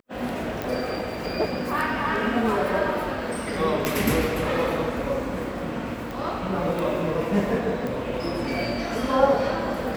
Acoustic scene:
subway station